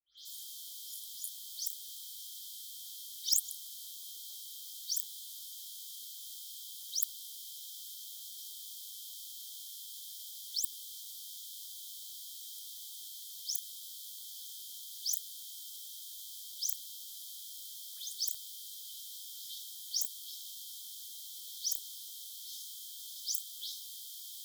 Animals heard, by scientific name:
Poecilimon hamatus